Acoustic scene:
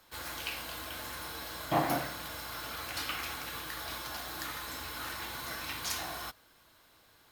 restroom